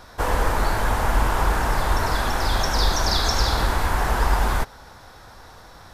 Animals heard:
Ovenbird, Red-eyed Vireo